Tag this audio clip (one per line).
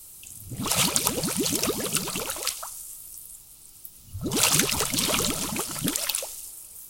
bubbles
outdoors
water
scuba-diver